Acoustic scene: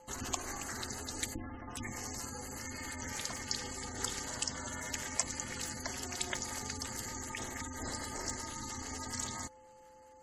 restroom